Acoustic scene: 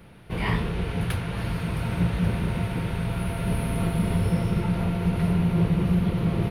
subway